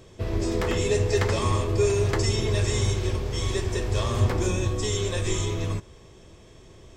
Tangier's best elevators in are all equipped by a radio…
Zoom H2 + Soundman OKM II
Tangier, Morocco - january 2011